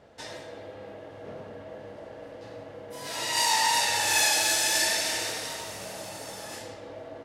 saw the bones
Bones sawned in butcher's. You can hear putting the bone on the saw and the creak sound. Recorded with Zoom H1.
bone, butchers, saw, creak